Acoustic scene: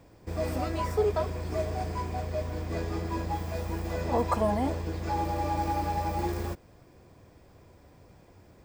car